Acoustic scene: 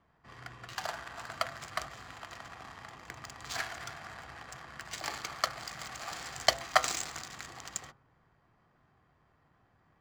kitchen